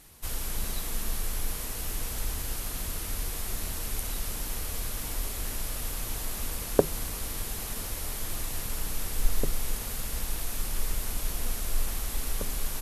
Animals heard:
House Finch